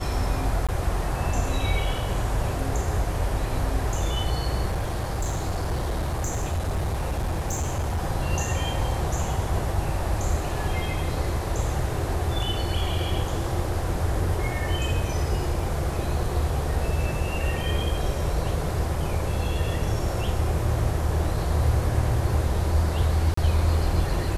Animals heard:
American Robin, Northern Cardinal, Wood Thrush